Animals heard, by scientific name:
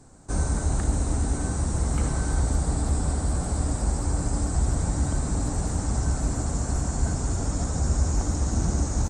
Platypleura kaempferi